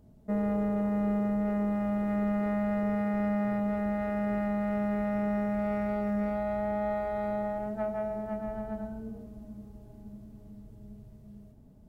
some kind of plane.lawnmower
recordings of a grand piano, undergoing abuse with dry ice on the strings
abuse, screech, piano, ice, dry, torture, scratch